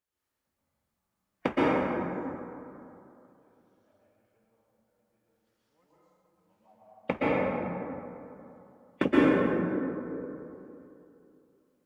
Splitting Logs
A stereo field-recording of two men splitting dry hardwood logs. One places the logs on the plinth while the other splits them.. Rode NT-4 > FEL battery pre-amp > Zoom H2 line in.